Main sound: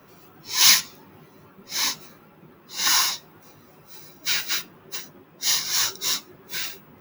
sniff